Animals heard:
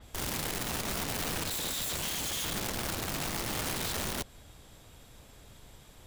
Black-capped Chickadee, Yellow-bellied Flycatcher